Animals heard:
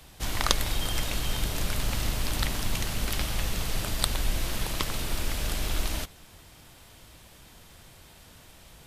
Hermit Thrush